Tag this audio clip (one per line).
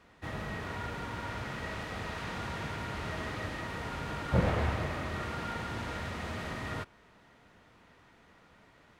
town
hinterhof
yard
soft
citysounds
fire
fireservices
stadtgeraeusche
field
brigade
berliner
recording
feuerwehr
neighborhood
windig
wind
backyard